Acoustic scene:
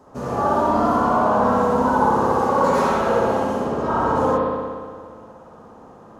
crowded indoor